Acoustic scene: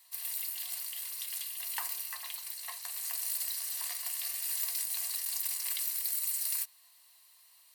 kitchen